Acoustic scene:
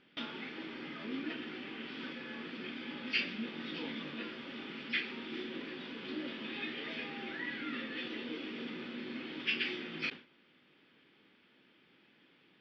park